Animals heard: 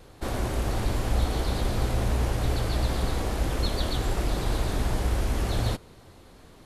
American Goldfinch